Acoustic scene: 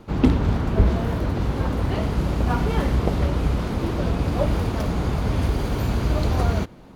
residential area